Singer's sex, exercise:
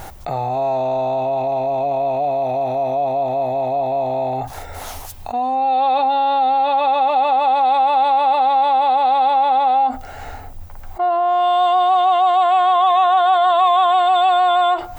male, long tones